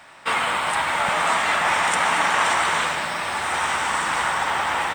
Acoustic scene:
street